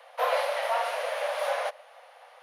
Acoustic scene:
subway station